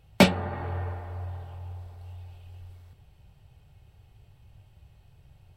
A single hit on a nearly empty 250 gallon propane tank.